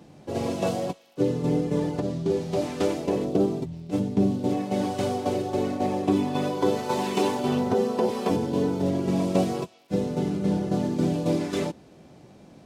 Some Keys
Nice little loop made with Serum
130-bpm, beat, cleaner, container, drum, future, garbage, groovy, hoover, house, improvised, Keys, loop, percs, percussion-loop, pipe, quantized, rhythm, rubbish, sandyrb, saw, tune, vacuum